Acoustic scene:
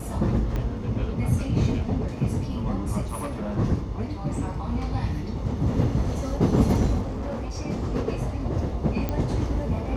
subway